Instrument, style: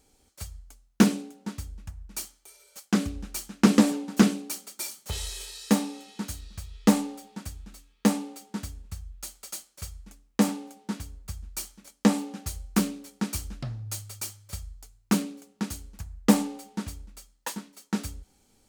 drum kit, neworleans